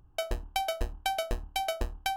Made with Reason 9.5
EDS06s - the sound.
Matrix - processing.
Gate triggering, Volume and Pitch Coarse parameters processed through Matrix patterns.